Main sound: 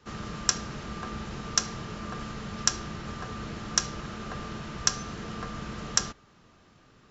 valve